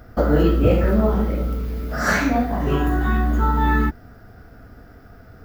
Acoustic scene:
crowded indoor